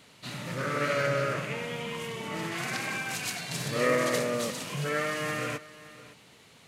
Flock of Sheep in Park (English Garden) in Munich
A flock of sheep (150-200 animals) in the middle of the park "Englischer Garten" in Munich. Used regularly there as lawn mowers.
Slowly approaching, surrounding me in the end of the recording.
Vocalisations from young and old animals, as well as movement in the gras.
ambience, animals, field-recording, nature, park, sheep